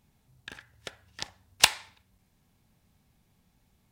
Loading magazine in an AR-15 (AR-15 S&W field-recording).
bullet, military, shooting, rifle, weapon, magazine, gun, reload